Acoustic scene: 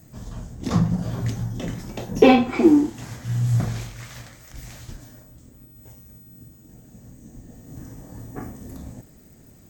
elevator